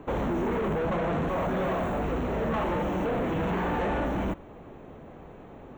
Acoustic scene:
cafe